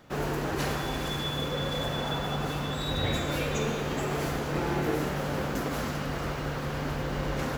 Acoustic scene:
subway station